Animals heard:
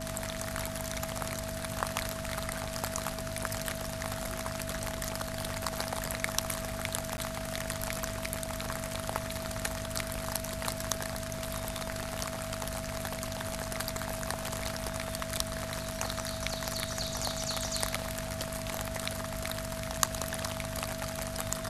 Ovenbird